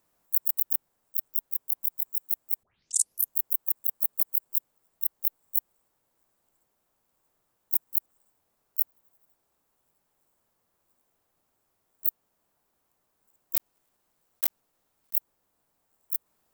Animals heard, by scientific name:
Decticus verrucivorus